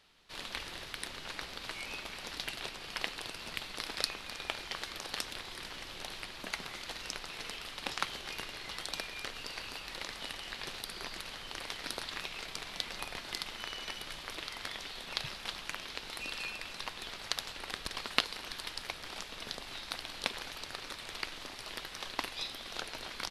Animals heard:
Apapane, Iiwi